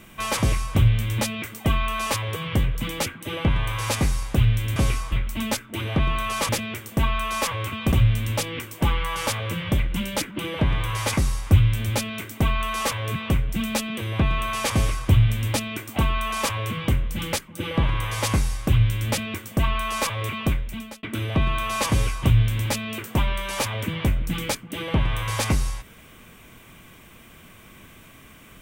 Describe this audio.
Rocky Loop
Here is a loop I created sometime ago when mocking about with Headcase, a VST amp sim (actually pedals, amp, cabs, rack effects... It has got it all! And you can load and tweak amp presents OR design your own - how cool is that?)
Get the demo here, and if you like it, buy it!
Anyway...
I plugged my Korg Monotron into my laptop sound input - This is a very basic mini-synth. With a sensi-strip that dubs as a keyboard for playing but is only about 2 inch long, if that...
This shows you how small it is
Basically, you can get some cool tones, but there are no envelops for volume or filter, so all you get out of it are really different 'flavours' of beeps. (pretty boring, unless you use effects).
You can also use the knobs for filter and frequency sweeps, etc. But considering how small it is, all you are going to be able to do is hold a note and do a sweep.
You really want to connect this to some effects, which is what I did.
I used Ableton Live's own envelope filter (for wah effect)